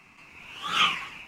A stereo recording of a whisk tied to a cord and swung in front of the mics. Rode NT-4 > Fel battery pre-amp > Zoom H2 line-in.
dry, stereo, swish, swoosh, whish, whisk, whoosh, xy